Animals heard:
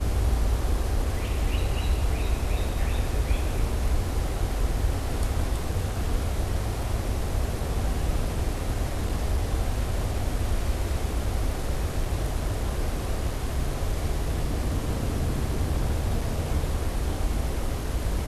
Great Crested Flycatcher